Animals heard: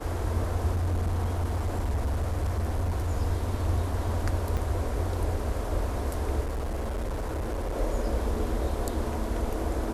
Black-capped Chickadee